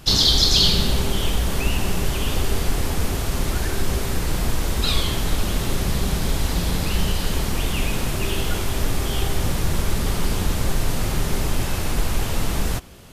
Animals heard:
Ovenbird, Scarlet Tanager, Yellow-bellied Sapsucker